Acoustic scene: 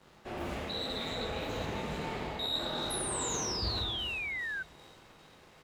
subway station